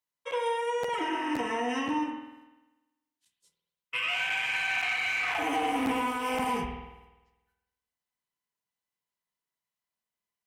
Dinosaur sounds
beast, dragon, groan, growl, horror, monster, scary, screaming, tyrex, zombie